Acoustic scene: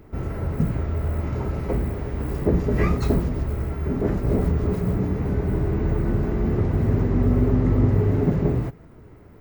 bus